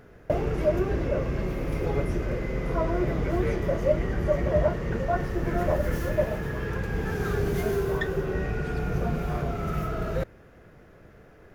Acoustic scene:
subway